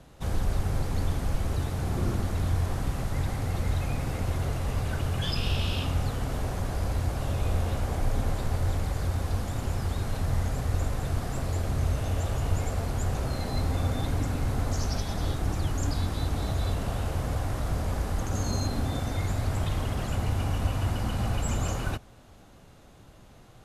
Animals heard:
Black-capped Chickadee, Northern Flicker, Red-winged Blackbird, White-breasted Nuthatch